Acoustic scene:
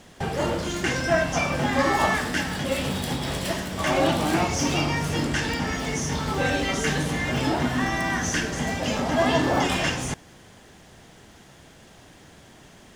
restaurant